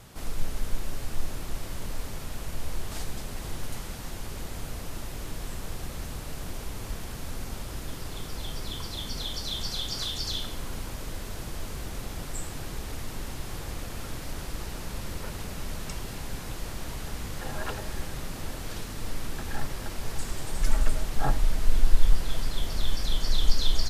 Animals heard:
Ovenbird